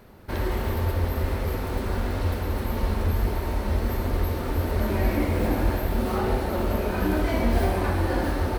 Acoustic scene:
subway station